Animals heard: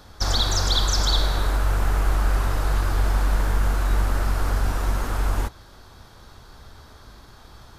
Ovenbird